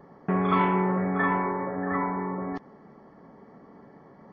dist piano fragment 1
My Casio synth piano with distortion and echo applied. An excerpt from a longer recording.